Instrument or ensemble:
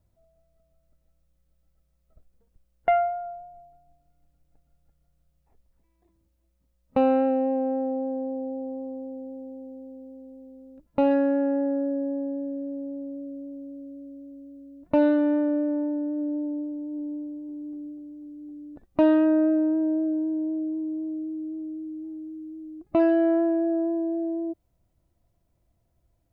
electric guitar